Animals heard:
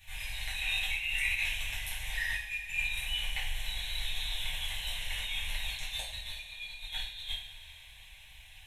Apapane, Hawaii Akepa, Hawaii Amakihi, Hawaii Creeper, Iiwi, Red-billed Leiothrix